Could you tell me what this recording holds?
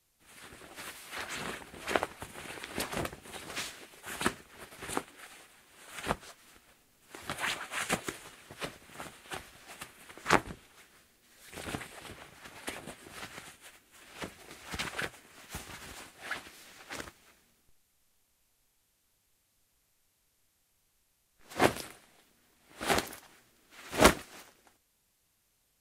Foley Fight Moves Struggling
Foley, Fight Moves, Nylon Shorts, Sequence.